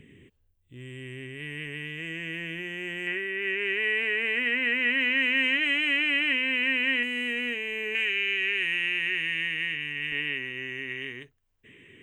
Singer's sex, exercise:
male, scales